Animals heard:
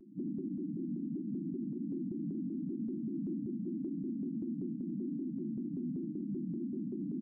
Black-and-white Warbler, Black-throated Blue Warbler, Eastern Wood pewee, Red-eyed Vireo